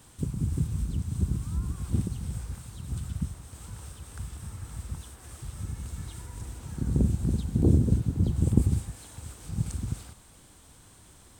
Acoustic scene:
park